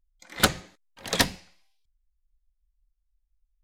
double door lock
Sound of a door lock, dead bolt, latch or tumbler. Door being locked from the outside.
close, unlock, foley, latch, door, bolt, locking, lockup, lock-up, tumbler, lock